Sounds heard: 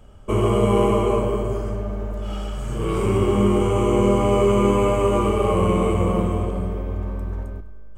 singing, musical instrument, human voice, music